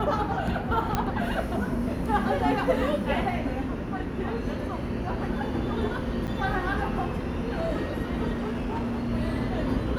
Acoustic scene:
subway station